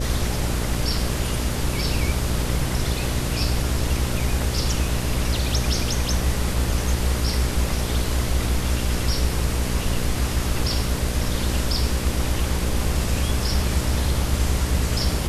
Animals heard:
Yellow Warbler